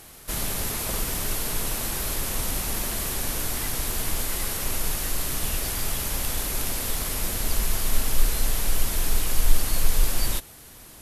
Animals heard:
Eurasian Skylark